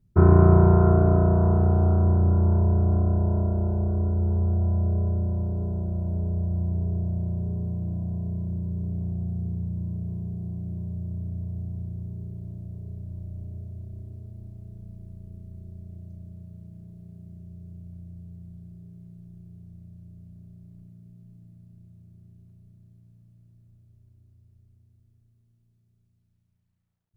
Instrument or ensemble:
grand piano